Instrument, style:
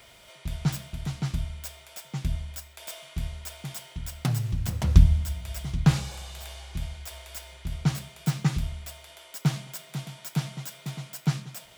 drum kit, jazz